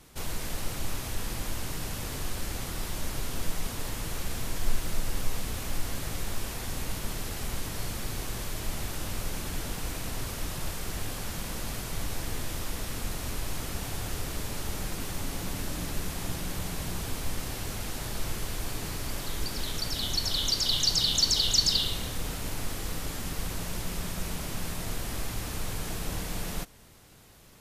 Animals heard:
Ovenbird